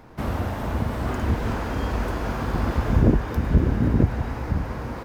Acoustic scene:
street